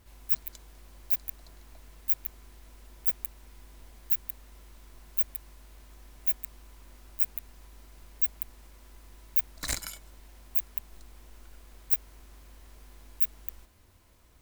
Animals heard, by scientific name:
Phaneroptera falcata